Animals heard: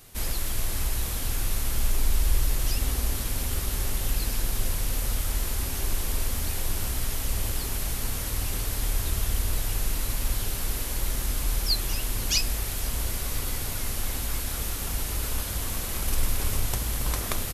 Hawaii Amakihi